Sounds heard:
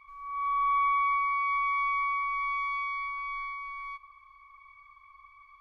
wind instrument and woodwind instrument, musical instrument, music